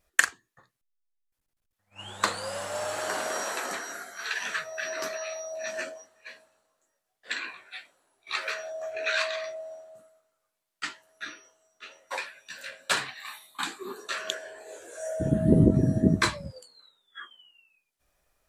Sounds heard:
vacuum cleaner